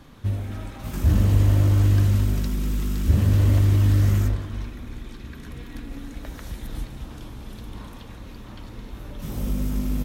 A sound of an old vending machine with a cool BWAH sound
bwah, machine